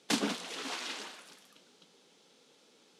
Large Splash
a larger water splash, recorded on a Zoom H4n
splash, splashing, water